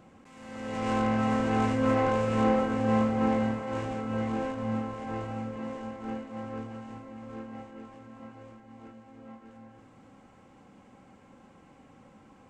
An acoustic guitar chord recorded through a set of guitar plugins for extra FUN!
This one is just plain ol' Amin.